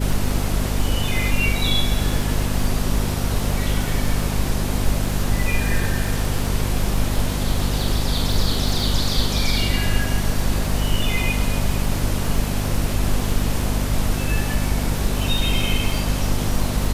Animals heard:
Ovenbird, Wood Thrush